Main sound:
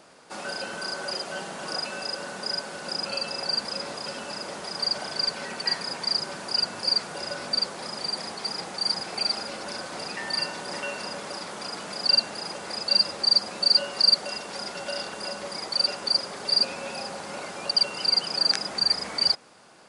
cowbell